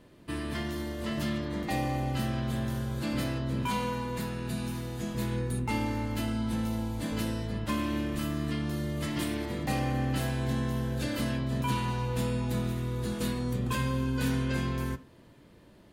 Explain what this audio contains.
A catchy melody played on piano accompanied by guitar, organ and bells.
catchy, et-stykke-med-bart, happy, instrumental, music, piano